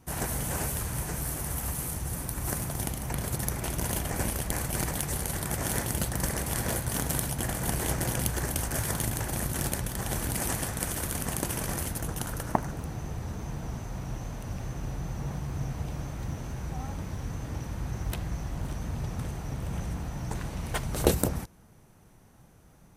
I think these are the recordings I remember making in Vero Beach FL. I kept hearing gun shots coming from the west and assume they were wind blown sounds of outdoor gun range somewhere near there. Then the landscapers started with the lawnmowers.